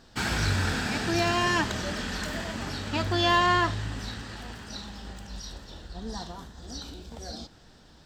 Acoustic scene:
residential area